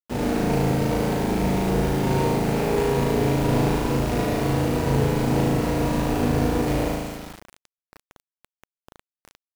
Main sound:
fan